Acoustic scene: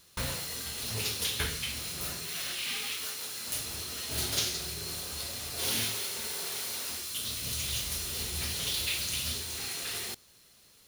restroom